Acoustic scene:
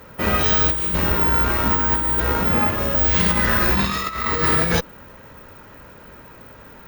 restaurant